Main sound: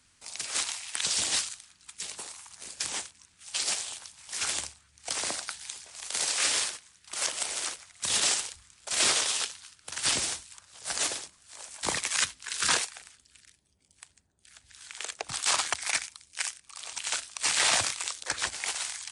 footsteps